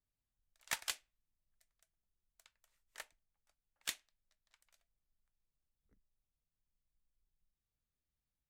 Shotgun cocking
This was recorded with an H6 Zoom recorder at home using a BB gun modelled after a pump action shotgun as I rechambered it at various speeds.
reloading, shotgun, gun, rechamber, cock, cocking, weapon, OWI, firearm, loading